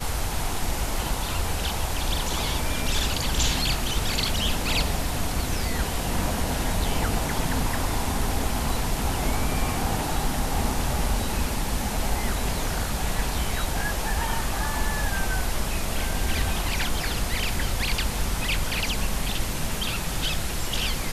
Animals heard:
White-browed Sparrow-Weaver